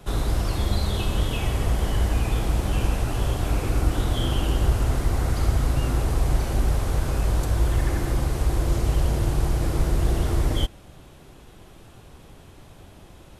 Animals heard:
Veery